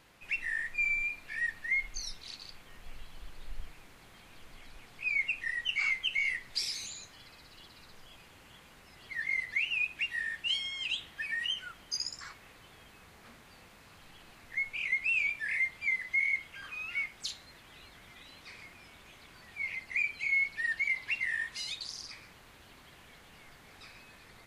CW Thrush22May12
I've labelled this as a thrush, but I'm no ornithologist. I recorded it outside my house in Northumberland, England at 03:30am on 22nd May 2012, using an Olympus WS-560M digital recorder. You can hear a stream running faintly in the background and the odd pheasant call from across the valley.
Bird-song, Countryside, Dawn, Field-recording, Nature, Thrush